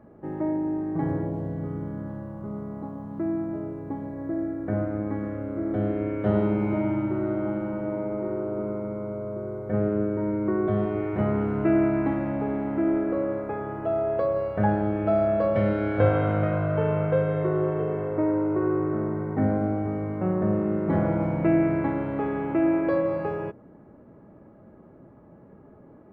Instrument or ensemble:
solo piano